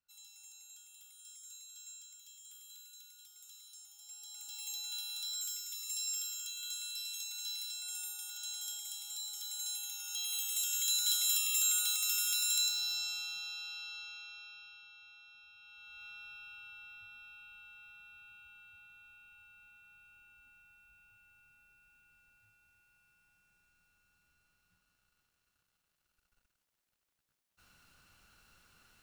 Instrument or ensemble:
triangles